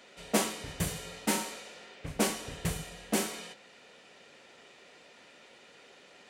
Rock beat loop 17 - pop shuffle
A simple little popping beat. Ride.
Recorded using a SONY condenser mic and an iRiver H340.